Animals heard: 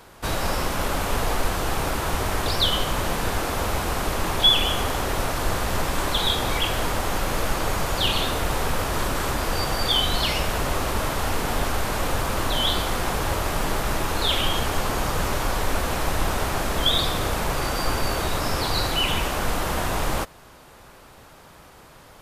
Black-throated Green Warbler, Blackburnian Warbler, Blue-headed Vireo